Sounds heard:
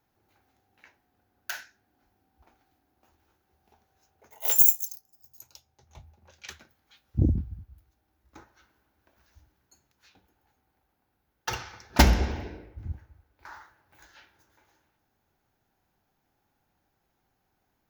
door open close, footsteps, keychain, light switch